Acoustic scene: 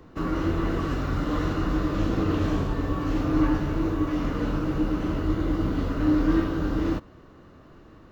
elevator